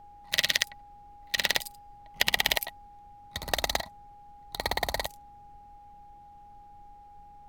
Drilling Bursts
Five bursts of some sort of drilling mechanism. Made from a clockwork device touching the shotgun mic and running at a fast speed
mechanism, fast, motor, gun, electric, machine, noise, robotic, robot, machinegun, machinery, drilling, sci-fi, clockwork, clock, bursts, factory, mechanical, industrial